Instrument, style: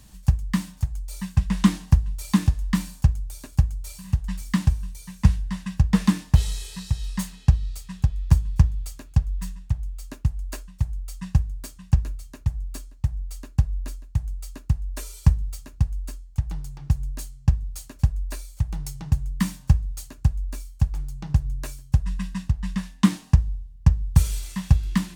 drum kit, afrocuban